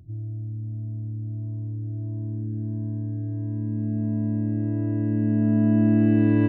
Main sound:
guitar